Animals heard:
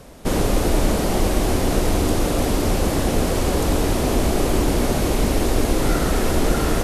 American Crow